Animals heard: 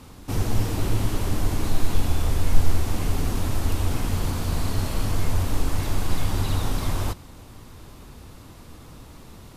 Ovenbird